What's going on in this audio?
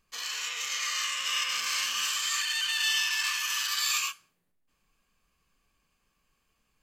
Fork scraping metal 1
Fork scraping metal sound, like nails scraping sound